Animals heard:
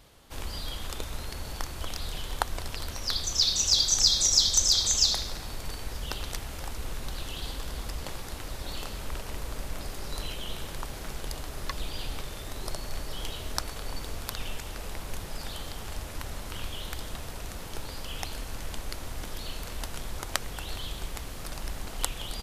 Black-throated Green Warbler, Eastern Wood pewee, Ovenbird, Red-eyed Vireo